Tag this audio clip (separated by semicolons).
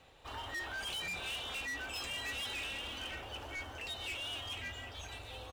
blackbirds; california; sherman-island